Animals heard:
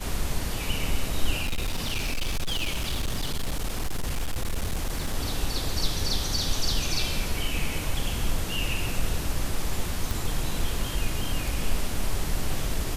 American Robin, Black-throated Blue Warbler, Ovenbird, Red-eyed Vireo, Veery